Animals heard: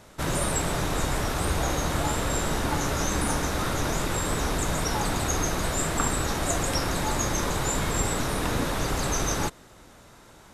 Steely-vented Hummingbird